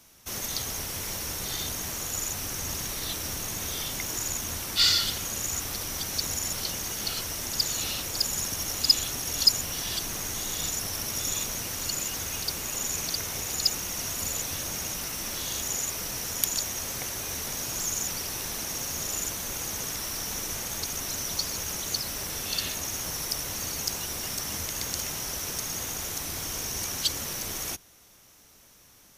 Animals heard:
Egyptian Goose